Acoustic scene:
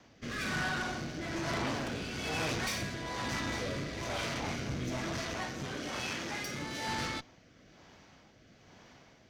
crowded indoor